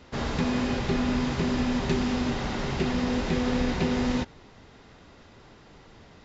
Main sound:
slide rail